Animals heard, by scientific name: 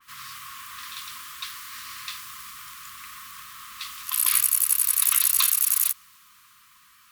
Conocephalus fuscus